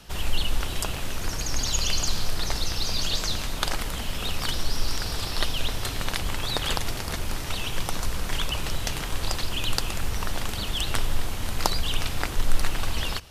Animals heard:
Chestnut-sided Warbler, Red-eyed Vireo